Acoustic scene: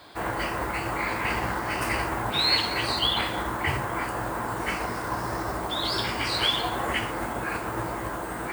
park